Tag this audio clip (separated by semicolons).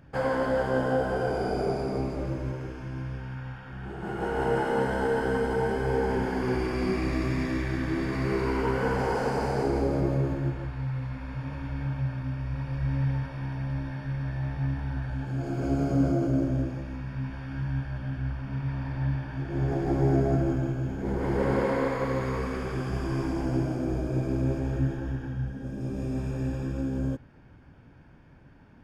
drone; monk; sing; synthesized; throat; tibet; vocal